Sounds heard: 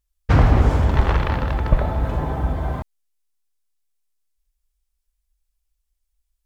fireworks, explosion